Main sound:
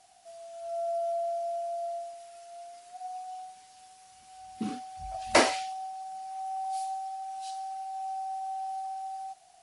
vacuum cleaner